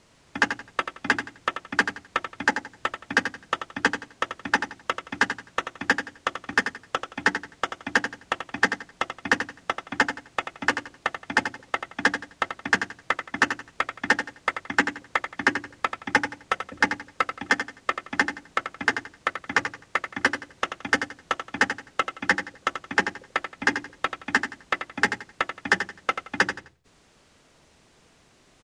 Content warning
Ticking mechanical clock with a pendulum.
wall-clock, clockwork, tick, ticking, clock, pendulum, tic-tac